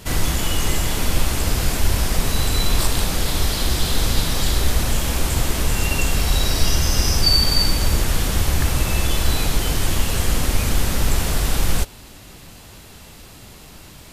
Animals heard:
Black-throated Green Warbler, Blackburnian Warbler, Hermit Thrush, Ovenbird